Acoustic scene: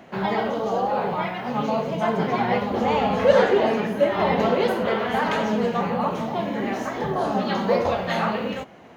crowded indoor